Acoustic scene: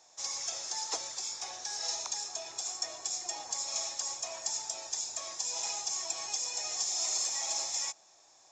car